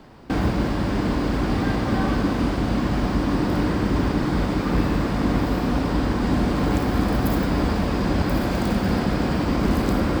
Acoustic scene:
residential area